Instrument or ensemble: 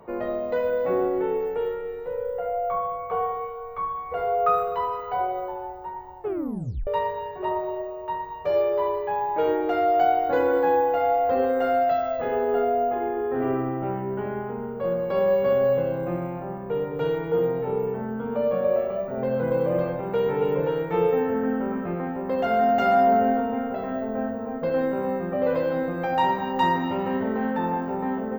solo piano